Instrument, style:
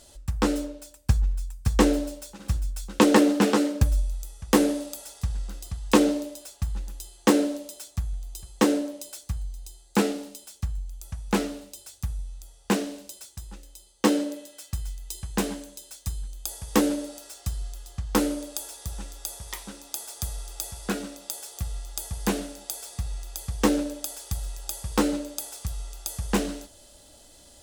drum kit, rock